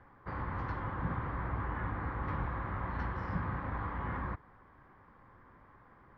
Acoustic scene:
bus